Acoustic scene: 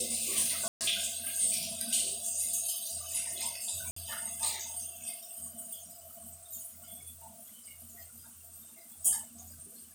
restroom